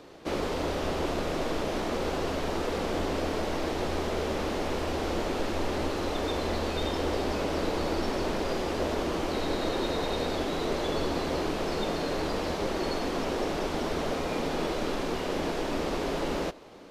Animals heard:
Hermit Thrush, Winter Wren